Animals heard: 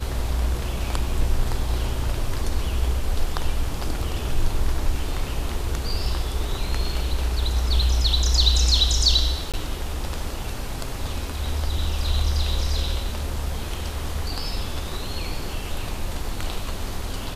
Eastern Wood pewee, Ovenbird, Red-eyed Vireo